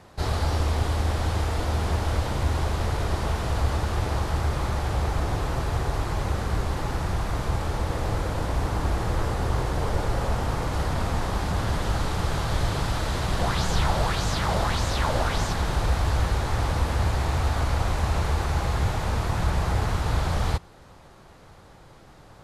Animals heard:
Common Yellowthroat